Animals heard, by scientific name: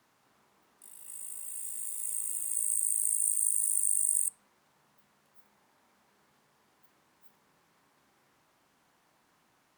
Tettigonia caudata